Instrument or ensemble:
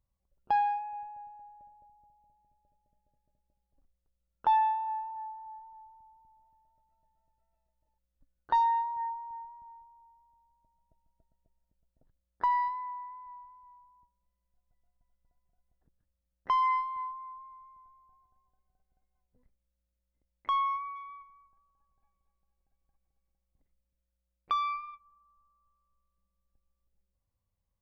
electric guitar